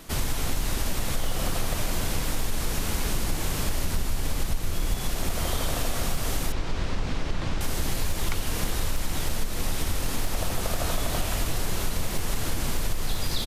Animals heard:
Blue-headed Vireo, Downy Woodpecker, Ovenbird